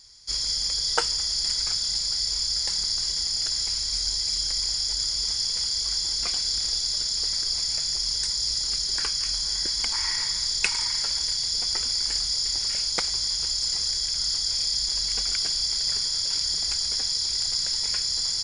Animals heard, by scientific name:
Boana albopunctata